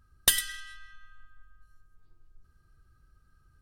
Hitting a metal water bottle with drumsticks.
Recorded with a RØDE NT3.